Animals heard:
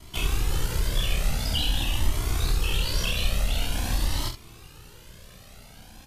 Ovenbird, Red-eyed Vireo